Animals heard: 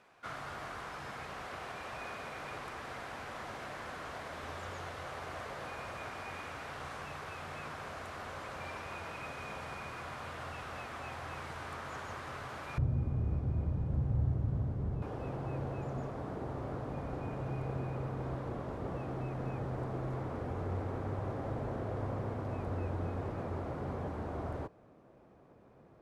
American Crow, Tufted Titmouse